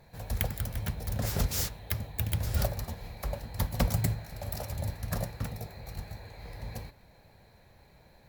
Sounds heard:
keyboard typing